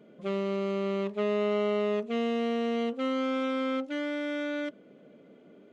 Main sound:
saxophone